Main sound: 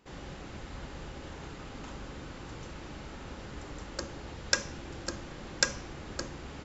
valve